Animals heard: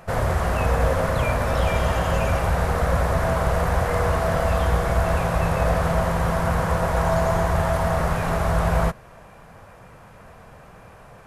Baltimore Oriole